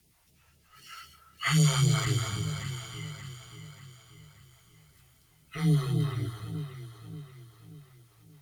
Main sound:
sigh